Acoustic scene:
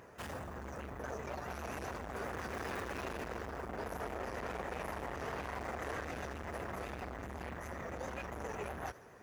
car